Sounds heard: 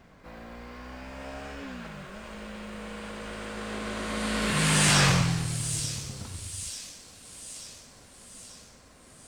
motorcycle, motor vehicle (road), vehicle